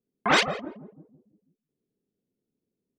UI Synth 05
An synthesized user interface sound effect to be used in sci-fi games, or similar futuristic sounding games. Useful for all kind of menus when having the cursor moving though, or clicking on, the different options.
ui, select, menu, videogames, electronic, game, gamedev, electric, click, indiedev, gamedeveloping, futuristic, synth, navigate, sci-fi, gaming, sfx, games, indiegamedev, video-game